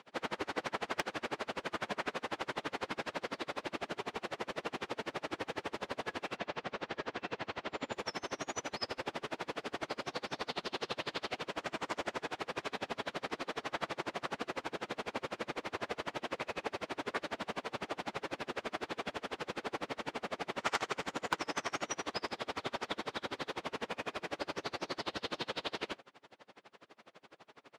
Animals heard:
Brown Creeper, Northern Waterthrush, Ovenbird